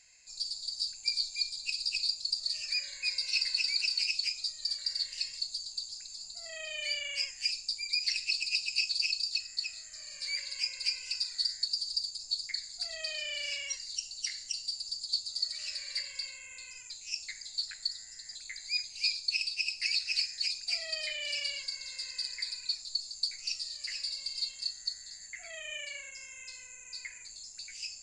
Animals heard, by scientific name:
Dendropsophus minutus, Dendropsophus nanus, Physalaemus albonotatus, Pithecopus azureus